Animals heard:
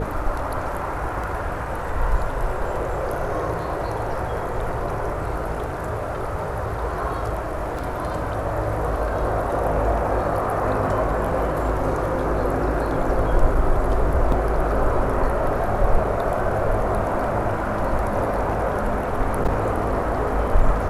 Canada Goose, Song Sparrow